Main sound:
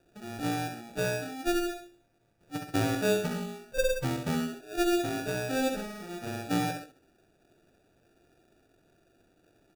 saxophone